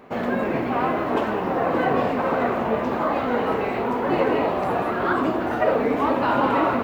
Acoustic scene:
crowded indoor